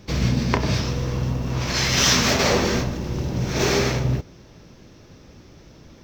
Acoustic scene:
elevator